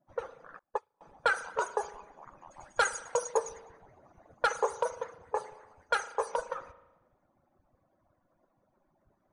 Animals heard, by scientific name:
Boana faber, Phyllomedusa distincta